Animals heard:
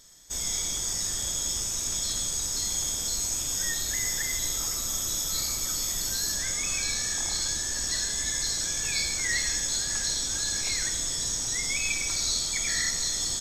Black-billed Thrush, Buckley's Forest-Falcon, Long-billed Woodcreeper